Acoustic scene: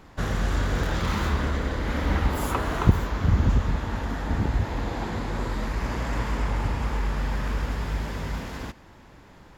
street